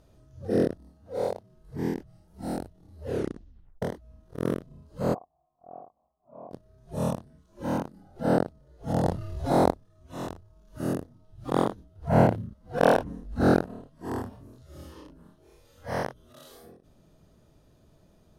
masking tape slow:pitch up
pulling a masking tape strip taut (slow/pitch up manipulated)
masking, pitch